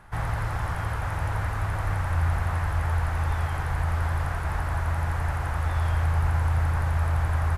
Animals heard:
Blue Jay